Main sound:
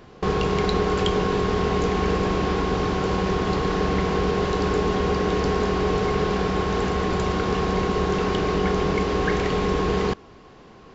pump